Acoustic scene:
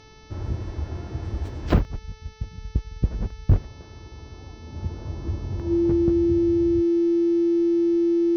car